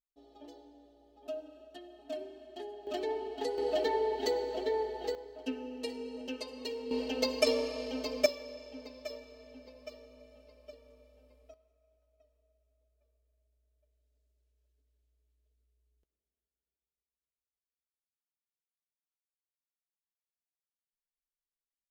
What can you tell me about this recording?
Ukulele with a boss chorus and delay pedal. Reverb added, as well as Time shift in the right channel to add stereo effect
delay, processed, ukulele